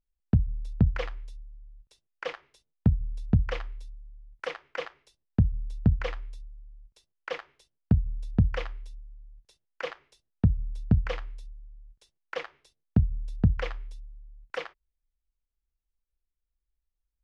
Hip Hop Drum Loop 05
Great for Hip Hop music producers.